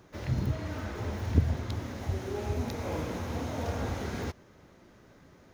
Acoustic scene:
subway station